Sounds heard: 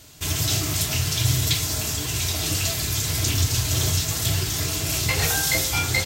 phone ringing, running water